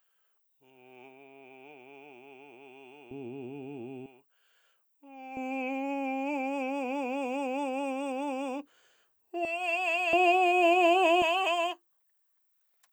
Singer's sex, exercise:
male, long tones